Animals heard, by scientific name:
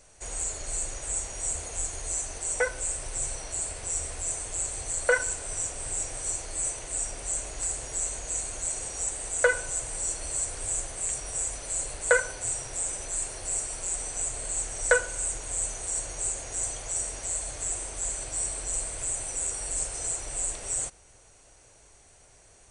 Boana faber